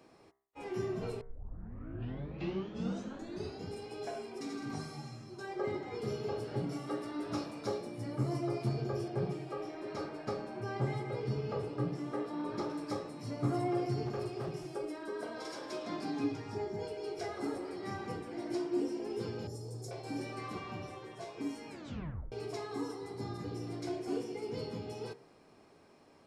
Recorded in Bangkok, Chiang Mai, KaPhangan, Thathon, Mae Salong ... with a microphone on minidisc
thailand, temples